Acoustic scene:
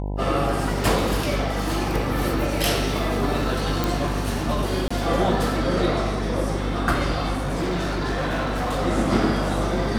cafe